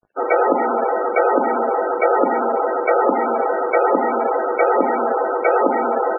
Space Tunnel 8
loop, processed